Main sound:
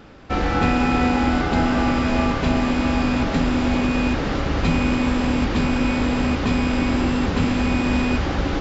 slide rail